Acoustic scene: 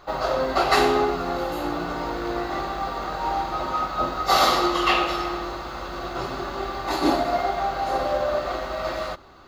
cafe